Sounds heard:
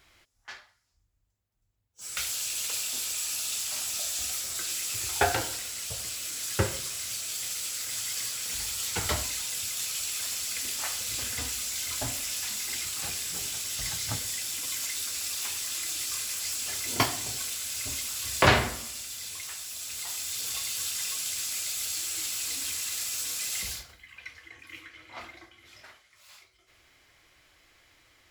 cutlery dishes, running water, wardrobe drawer open close